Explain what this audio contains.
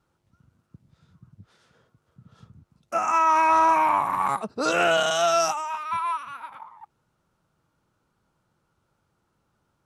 Painful sounds and death